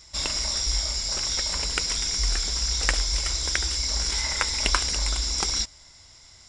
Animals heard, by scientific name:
Boana albopunctata, Boana lundii, Dendropsophus cruzi